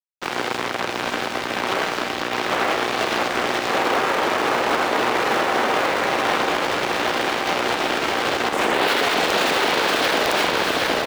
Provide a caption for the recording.
Radio Noise 10
Some various interference and things I received with a shortwave radio.
Noise, Radio-Static, Interference, Radio, Static